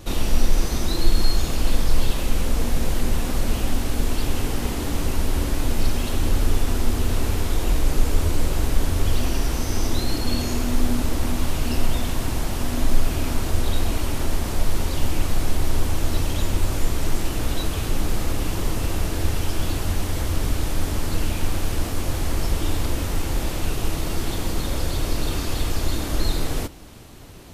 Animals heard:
Black-throated Green Warbler, Blackburnian Warbler, Blue-headed Vireo, Ovenbird, Red-eyed Vireo